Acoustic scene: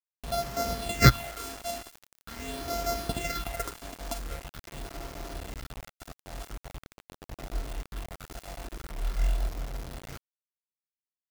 elevator